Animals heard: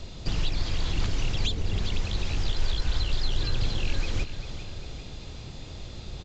Erckel's Francolin, Eurasian Skylark, Hawaii Amakihi